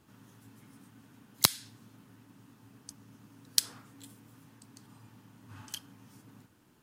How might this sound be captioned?
Flipping knife
Knife being flipped opened and closed
knife, open